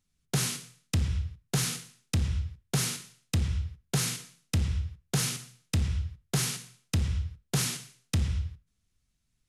Drums kick Snare
Drums, Snare